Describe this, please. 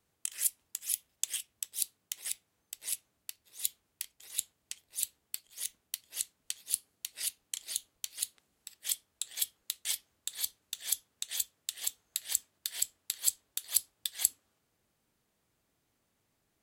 Knife Sharpening
Recoreded with Zoom H6 XY Mic. Edited in Pro Tools.
A knife is being sharpened.
knife, sharpen, sharpening, blade